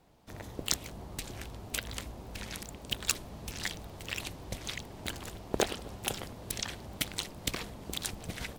Wet Steps on Liquid and Dirt
dirt, feet, foley, foot, foots, footstep, footsteps, liquid, run, running, step, steps, walk, walking, water, wet